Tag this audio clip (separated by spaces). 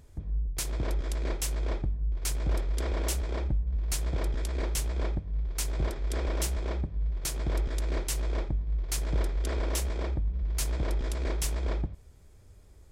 experimental glitch-hop loop monome recordings rhythm undanceable